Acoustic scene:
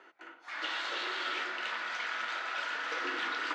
restroom